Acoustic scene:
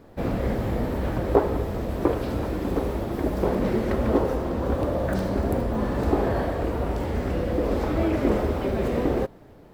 subway station